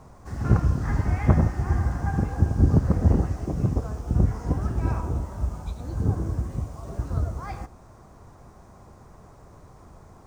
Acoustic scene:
park